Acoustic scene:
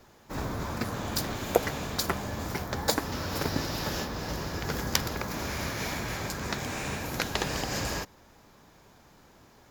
street